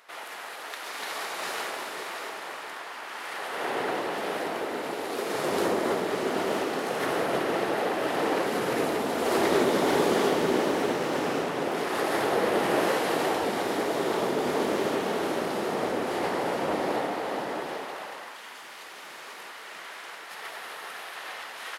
Sound of waves on the rocky seashore, recorded on the island Vis, Croatia.